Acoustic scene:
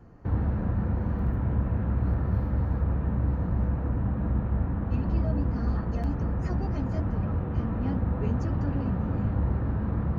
car